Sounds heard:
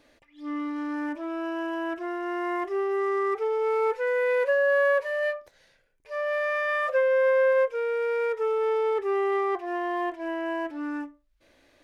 wind instrument and woodwind instrument, musical instrument, music